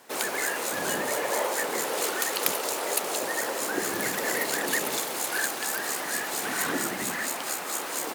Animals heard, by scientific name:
Chorthippus vagans